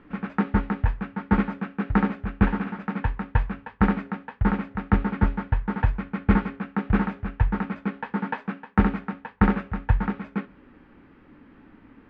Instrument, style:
drum kit, latin